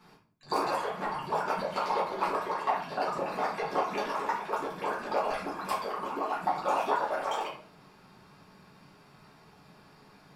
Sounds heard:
liquid